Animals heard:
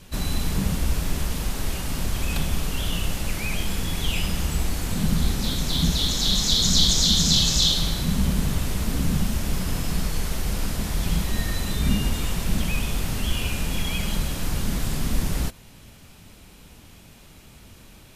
Black-throated Green Warbler, Blackburnian Warbler, Hermit Thrush, Ovenbird, Scarlet Tanager